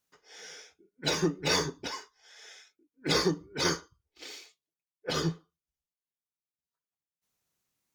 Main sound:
cough